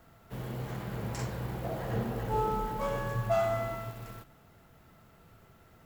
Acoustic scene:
elevator